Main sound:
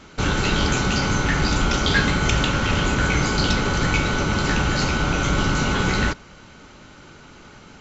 pump